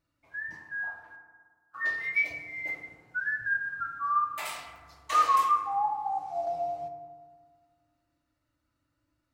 Whistle Project 5
I did some whistling and effected the speed, pitch, and filters in a few ways